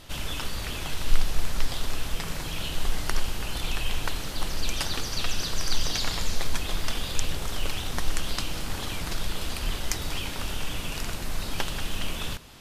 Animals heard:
Chestnut-sided Warbler, Ovenbird, Red-eyed Vireo